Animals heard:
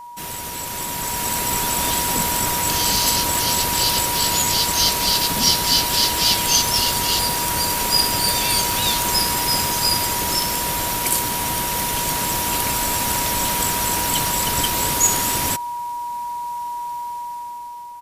Eastern Violet-backed Sunbird, Rufous Chatterer, Spotted Morning-Thrush